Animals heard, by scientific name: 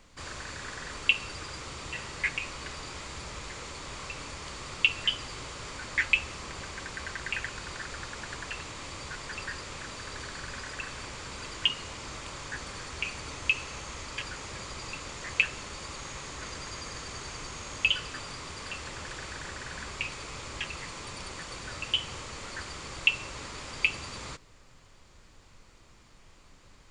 Boana bischoffi, Sphaenorhynchus surdus